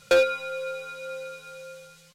45 bells tone sampled from casio magical light synthesizer